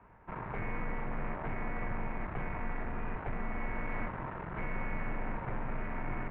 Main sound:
slide rail